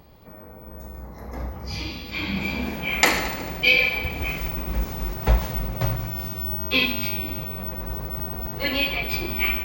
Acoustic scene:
elevator